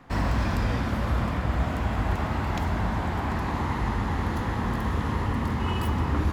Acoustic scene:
street